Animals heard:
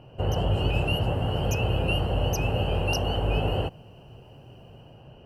Swamp Sparrow